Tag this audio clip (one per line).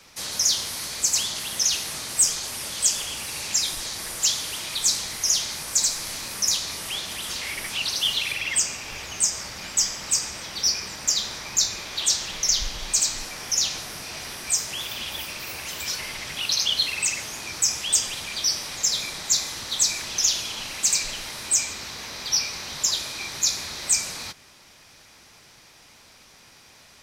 atlantica
bird
birds
brasil
brazil
cicada
forest
jungle
mata
passaros
river
woods